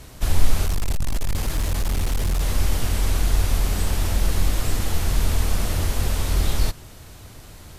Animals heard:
Ovenbird